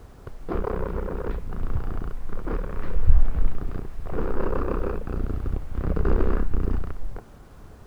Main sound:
cat meow